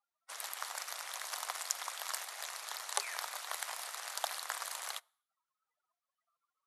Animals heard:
Veery